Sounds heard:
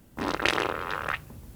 fart